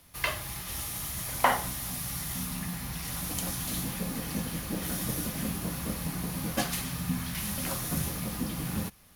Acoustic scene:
restroom